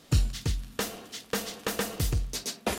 funky beat raw dirty distorted drum